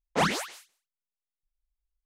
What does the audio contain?
Bouncing Power Up 1 5
In-game power up type sound made using a vintage Yamaha PSR-36 synthetizer.
Processed in DAW with various effects and sound design techniques.
Bouncing, Game, Happy, Keyboard, Power, PSR-36, Reward, Synth, Synthetizer, Up, Video, Vintage, Yamaha